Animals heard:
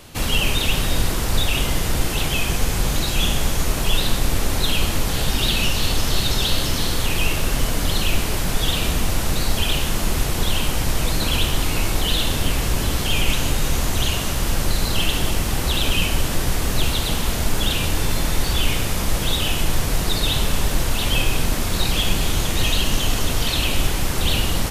Black-and-white Warbler, Ovenbird, Red-eyed Vireo, Wood Thrush